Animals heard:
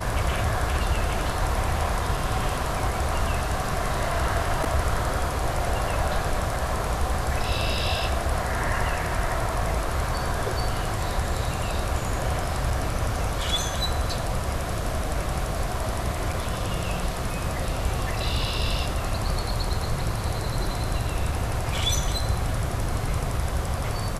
Baltimore Oriole, Common Grackle, Red-winged Blackbird, Song Sparrow